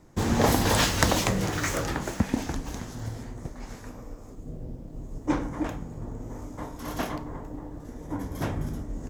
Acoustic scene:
elevator